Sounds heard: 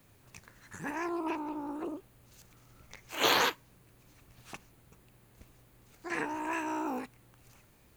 hiss, cat, domestic animals and pets, animal